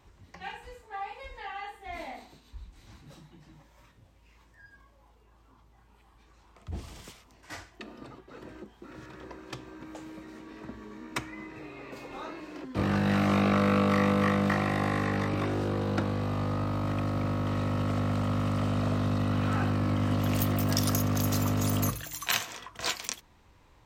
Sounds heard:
coffee machine, keychain